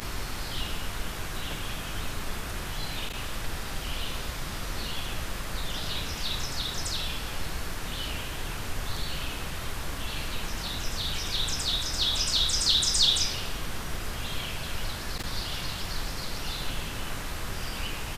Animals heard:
Ovenbird, Red-eyed Vireo